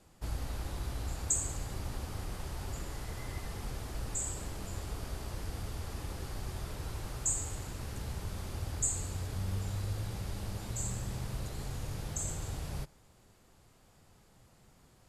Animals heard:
unidentified bird